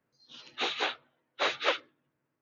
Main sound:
sniff